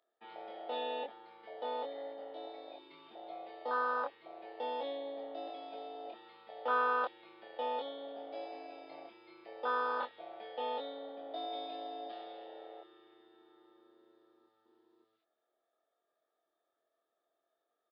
Acoustic A Major picking 80bpm
Taylor acoustic guitar direct to desk.
picking, 80bpm, finger, major, a, acoustic